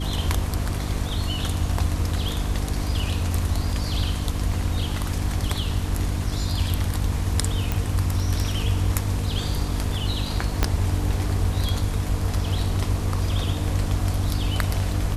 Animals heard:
Eastern Wood-Pewee, Red-eyed Vireo